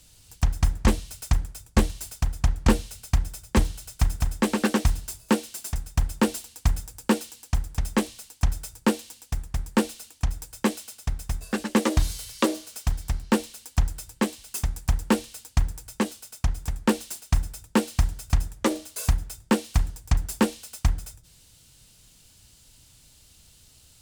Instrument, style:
drum kit, rock